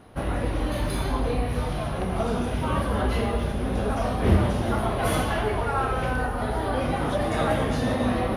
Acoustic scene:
cafe